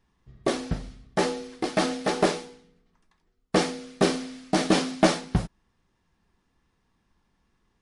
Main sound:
drums